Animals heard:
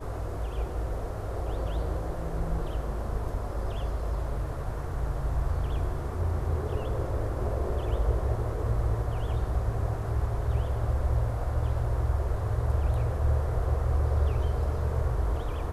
Red-eyed Vireo